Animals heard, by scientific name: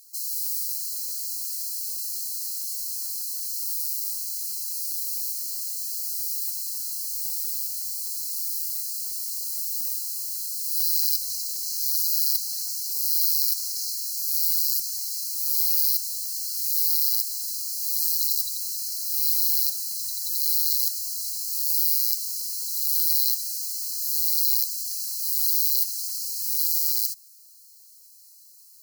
Uromenus elegans